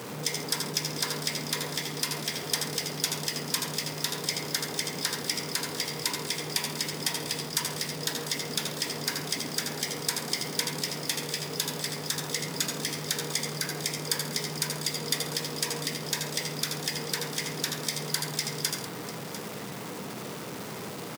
sound toaster oven timer clicking - homemade
Here's the ticking of my toaster oven timer and the ding at the very end.